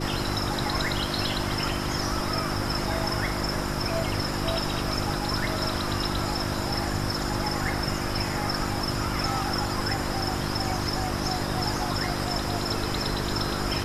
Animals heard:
Emerald-spotted Wood-Dove